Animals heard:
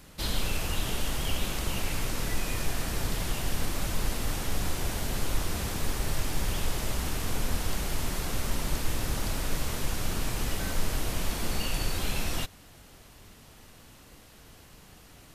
Black-throated Green Warbler, Ovenbird, Scarlet Tanager, Wood Thrush